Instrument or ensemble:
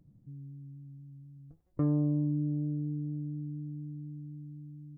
electric guitar